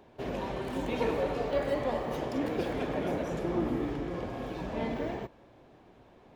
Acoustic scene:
crowded indoor